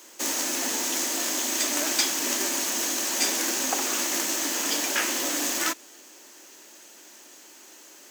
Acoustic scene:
restaurant